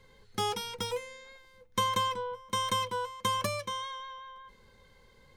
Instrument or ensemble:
acoustic guitar